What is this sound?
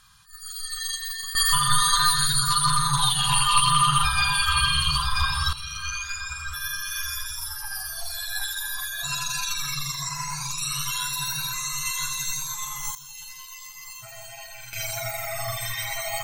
Strange - Supercollider
made by supercollider
fx, Sci-fi, supercollider